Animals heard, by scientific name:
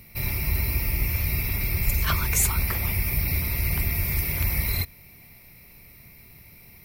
Neoconocephalus retusus